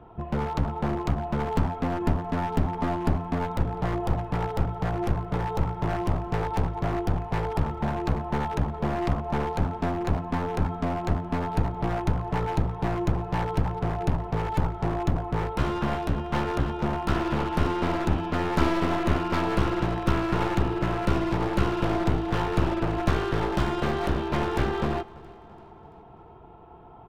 Electronic pop & Sweet guitar.
Synths:Ableton Live,Kontakt,Silenth1,S3 Vsti.
120, Electronic, Sweet, acoustic, chord, clean, electric, guitar, keys, loop, magic, music, natural-reverb, original, piano, pop, quantized, rhythm, sounds, string, sustain, synth